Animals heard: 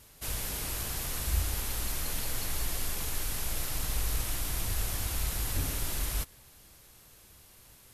Hawaii Amakihi